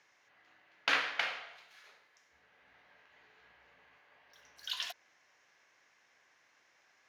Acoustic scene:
restroom